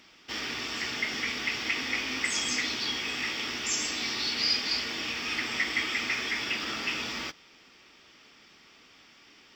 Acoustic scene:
park